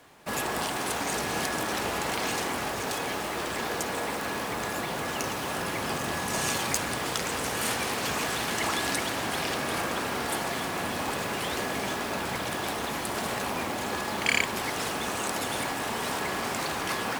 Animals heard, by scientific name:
Gryllotalpa africana